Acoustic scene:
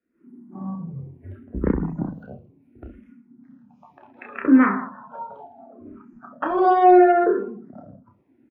restroom